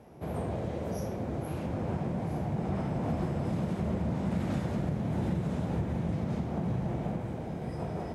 Travelling on the London Underground, Victoria Line,continues from where the last sample in this going to Brixton pack left off.